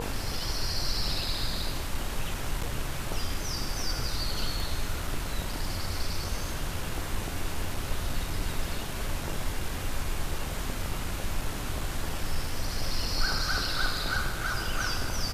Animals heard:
American Crow, Black-throated Blue Warbler, Black-throated Green Warbler, Louisiana Waterthrush, Pine Warbler, Red-eyed Vireo